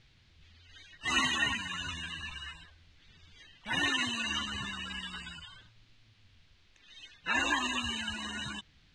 woman growl
rawr, woman, mean, girl, angry, vampire